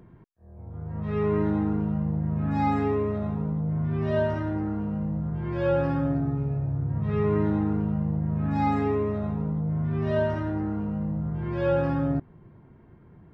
Nice Weirdish Melody
A melody I came up with in midi shifting notes around. The sound is from an acoustic guitar note sample of mine with effects, ran through Structure Free in pro tools.
loop, weird